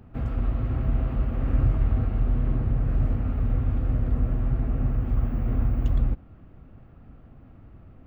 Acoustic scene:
car